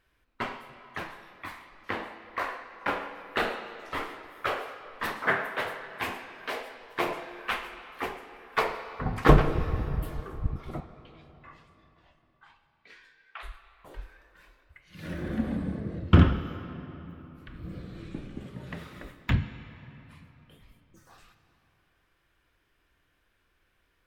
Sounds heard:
door open close, footsteps, wardrobe drawer open close